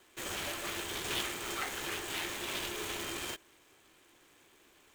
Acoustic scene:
restroom